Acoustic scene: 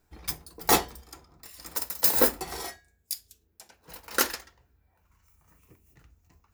kitchen